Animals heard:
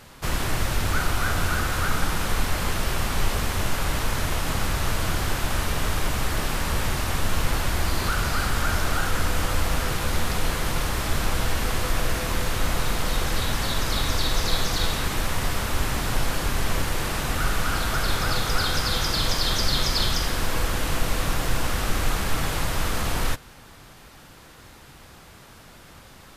American Crow, Ovenbird